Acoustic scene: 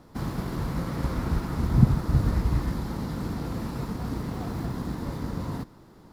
residential area